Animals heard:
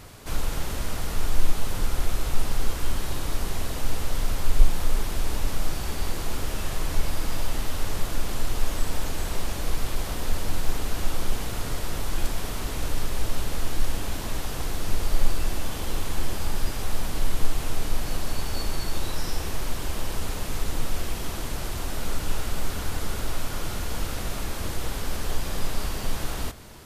Black-throated Green Warbler, Blackburnian Warbler